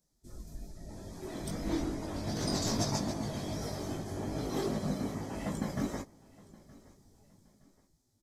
Train Passing Station Platform
Recorded at Hither Green Station, London, UK
clatter, electric-train, junction, locomotive, pass, passenger-train, rail-road, railway, station, train, trains, vibrations